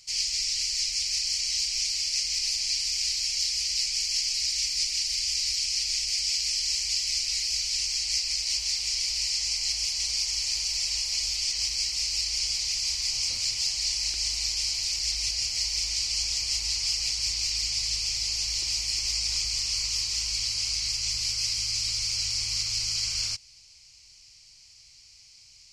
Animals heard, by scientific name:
Cicada orni